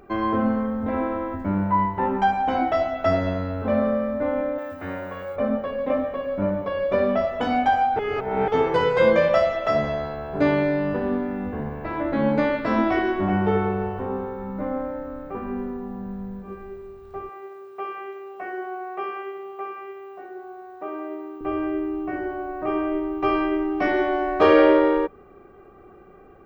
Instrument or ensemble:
solo piano